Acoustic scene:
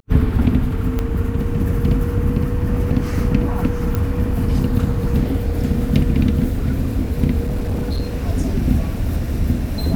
bus